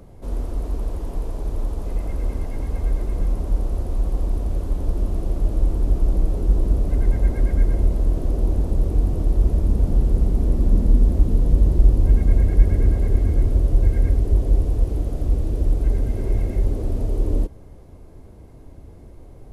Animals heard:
White-breasted Nuthatch